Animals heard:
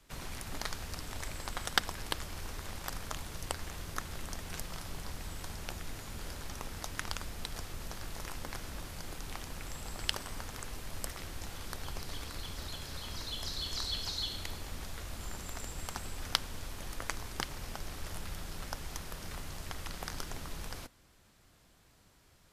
Golden-crowned Kinglet, Ovenbird